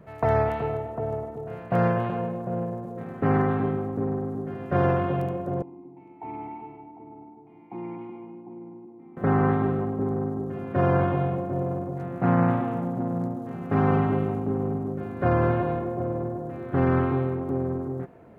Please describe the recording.
Korg Minilogue with vinyl distortion and grain delay
boc, melancholy, synth, boards, rythmic, loop, korg, analog